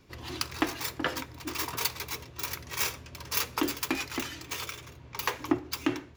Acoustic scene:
kitchen